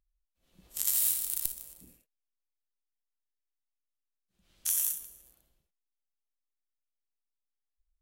Extinguishing a candle.